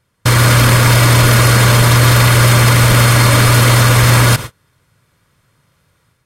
Hitachi DS T7K500 - 7200rpm - FDB
A Hitachi hard drive manufactured in 2006 close up; spin up, and spin down.
This drive has 3 platters.
(HDT725050VLAT80)
hard, rattle, machine, drive, disk, motor, hdd